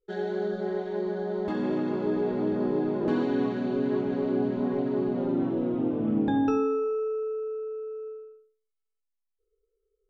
Startup music like a console of some type. Inspired by the unused Xbox One startup that is very relaxing but unfortunately it was scrapped.